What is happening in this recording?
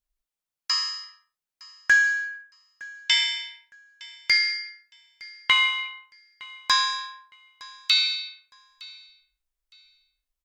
The sound from two swords smacked together in the heat of the battle. Created with Image-Line's Ogun. No effects, each hit has a new tonespectra giving each hits new and fresh sounds. "Sword clanks 2" is a bit more deeper in it's timbre.